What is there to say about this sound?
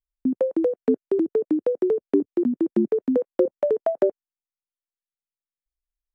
191bpm little-boops-LOOP
06.29.16: Made this at work randomly when I accidentally opened a software instrument - Logic's Klopfgeist. Enjoy a silly loop! A little bit of damping and panning going on.
191-bpm, analog, cowbell, mallet, marimba, noise, processed, synthesizer